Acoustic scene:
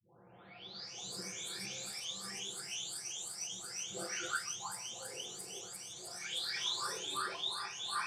restroom